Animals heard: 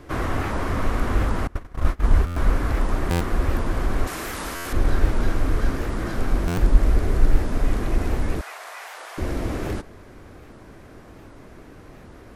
American Crow